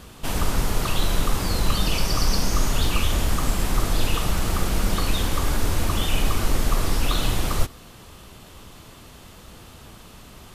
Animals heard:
Black-throated Blue Warbler, Blackburnian Warbler, Red-eyed Vireo